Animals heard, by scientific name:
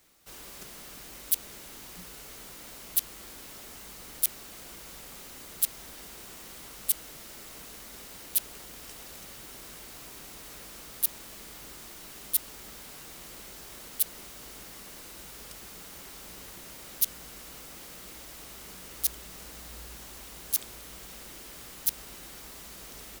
Yersinella raymondii